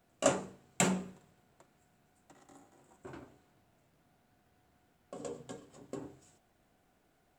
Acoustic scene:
kitchen